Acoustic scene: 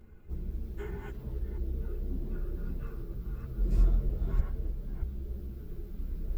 elevator